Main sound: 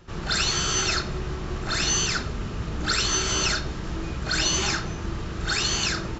slide rail